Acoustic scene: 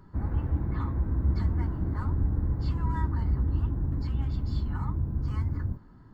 car